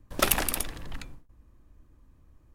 A bike falling on the ground, recorded with a Zoom H2.